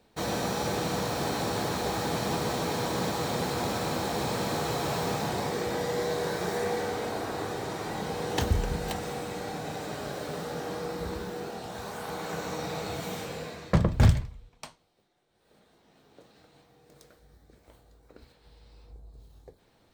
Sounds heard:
door open close, footsteps, vacuum cleaner